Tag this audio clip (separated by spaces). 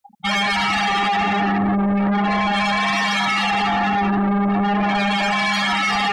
mechanism athmosphere wind disturbing sci-fi wierd noise horse feedback sfx sunvox drone strange glitch experimental distorted electronic sound-design abstract procesed soundeffect distortion lo-fi digital fx